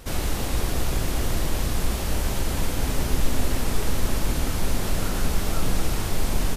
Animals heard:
American Crow